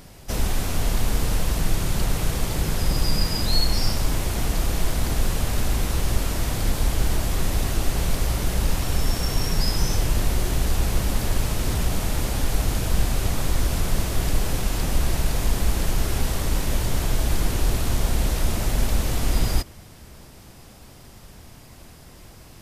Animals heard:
Black-throated Green Warbler